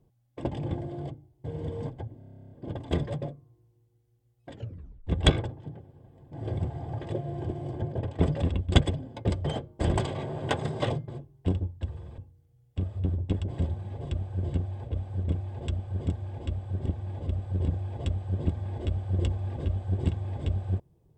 Contact mic on a printer. Printing a test page.